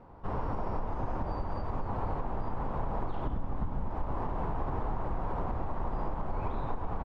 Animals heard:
Black-throated Green Warbler, Blue-headed Vireo